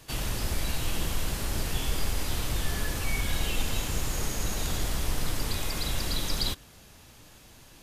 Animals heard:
Black-and-white Warbler, Hermit Thrush, Ovenbird, Red-eyed Vireo